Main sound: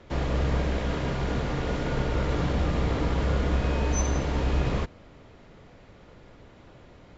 fan